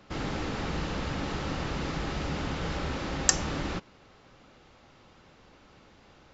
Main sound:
valve